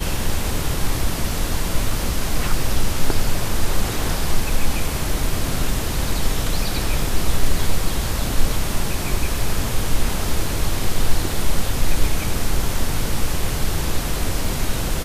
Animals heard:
American Robin, Common Yellowthroat, Ovenbird